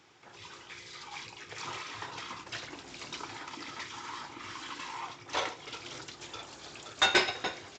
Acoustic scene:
kitchen